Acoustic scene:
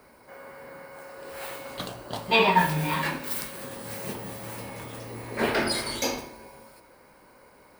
elevator